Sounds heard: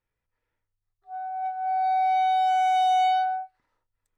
wind instrument and woodwind instrument, musical instrument, music